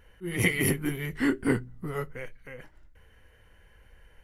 weird laughter 4
laugh, laughter